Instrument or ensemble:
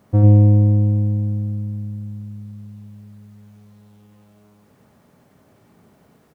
piano